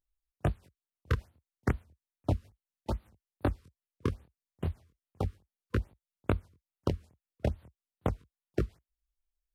Beating Pillow Backed by Wooden Panel with Closed Fist
Recording of me beating a pillow backed by a wooden panel with a closed fist, as though someone is beating their chest.
Mid frequency fabric rustle, low-mid frequency and bass thuds.
Recorded with an Aston Origin condenser microphone.
Corrective Eq performed.
thudding, beating, panelling, panel